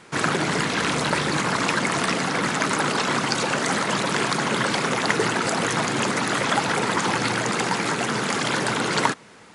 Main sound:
stream or river